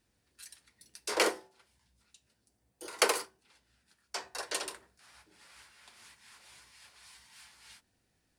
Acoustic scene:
kitchen